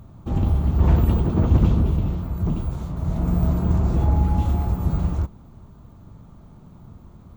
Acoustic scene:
bus